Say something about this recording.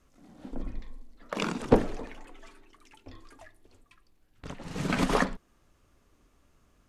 Recording of me pulling a keg out of a tub of water and putting it back in with a rode NT1-A condenser.
mud, muddy, slosh, Wet, sloshing